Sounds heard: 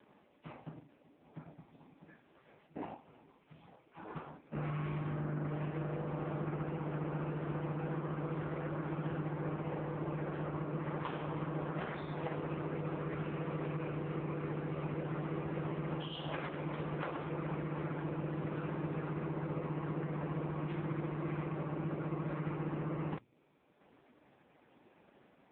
keyboard typing, microwave, window open close